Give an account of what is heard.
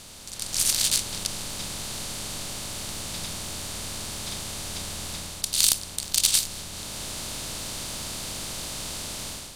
Handling Coins 3
money, coins, hands